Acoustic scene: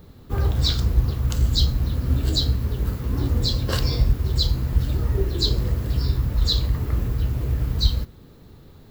park